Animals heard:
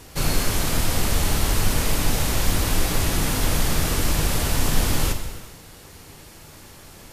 Black-throated Green Warbler